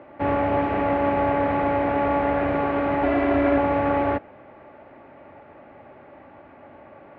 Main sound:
fan